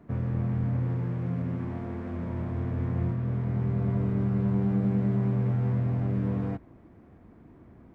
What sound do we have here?
This is sound that is great for someone who is stressed, going through pain, also good for a death scene. Sad is the mood.